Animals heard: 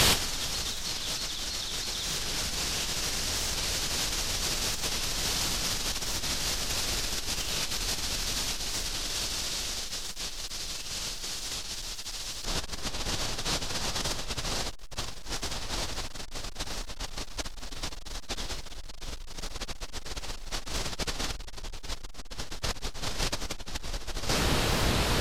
Ovenbird, Red-eyed Vireo